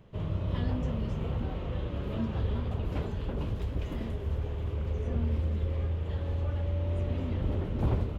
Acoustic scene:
bus